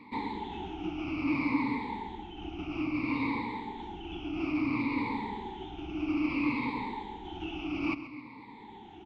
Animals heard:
Red-eyed Vireo